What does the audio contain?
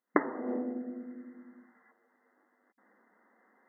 High Tom Of God Wet 004
tom, kit, set, drumset, pack, realistic, high, drum